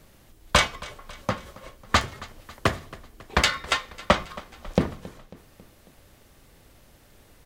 boots on aluminum ladder 01
Boots climbing an aluminum ladder
boot, foot, shoe